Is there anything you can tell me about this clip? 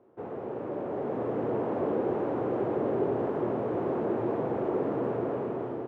Urban owl hoot
Owl in the backyard in a residential area near a major street. Recorded with a Audio-Technica BP4025 X/Y Stereo mic, SD 302 mixer, and Zoom H5.
ambient, bird, city, field-recording, hoot, night, nighttime, owl, urban